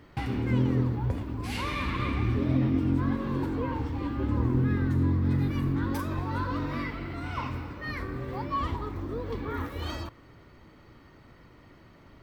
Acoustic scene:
park